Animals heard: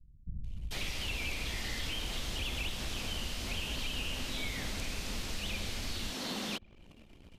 Red-eyed Vireo, Rose-breasted Grosbeak